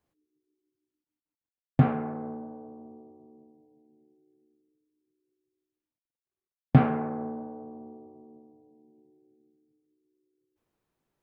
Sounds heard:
drum, percussion, musical instrument, music